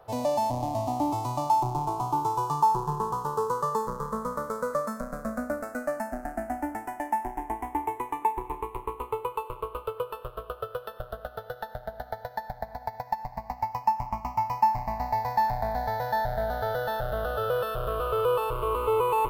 Dreams Of My Machine
This is a loop that I made with a homemade synth.
It is an arpeggiation of a few chords.